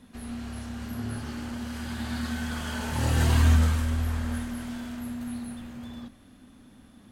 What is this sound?
motorcycle passes / moto passando
moto, vehicle, driving, motorcycle, street, pass